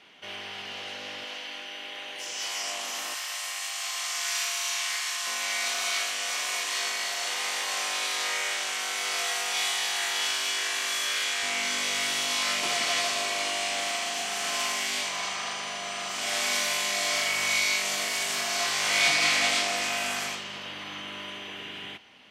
Bench Saw Ripping Once
A stereo field recording of a 2 hp circular bench site (portable)saw ripping Oak. Rode NT4>Fel battery preamp>Zoom H2 line in
machinery, wood, bench-saw, electric, circular-saw, crosscutting, field-recording, woodwork, circular, mechanical, sawing, joinery, cutting, carpentry, machine, saw